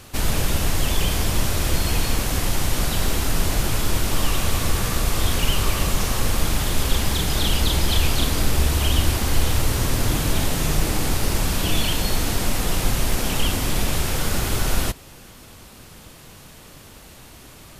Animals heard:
Black-throated Green Warbler, Ovenbird, Red-eyed Vireo